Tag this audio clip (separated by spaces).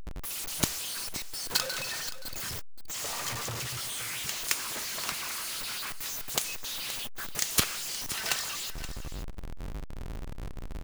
drop Wood snap small